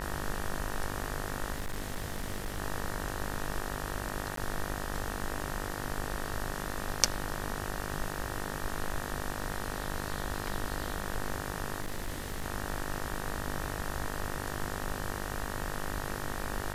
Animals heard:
Ovenbird